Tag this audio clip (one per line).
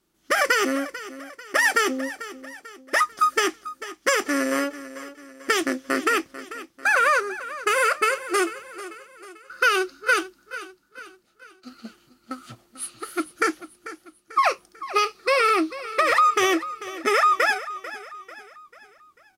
toy
squeak
clown
foley-sounds
hand-puppet
special-effects
squeek
party
cartoon
horn
honk
puppet